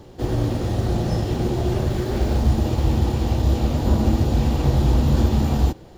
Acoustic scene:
elevator